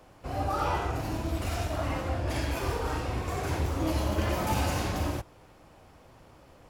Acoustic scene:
restaurant